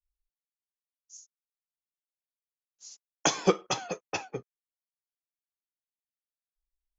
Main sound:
cough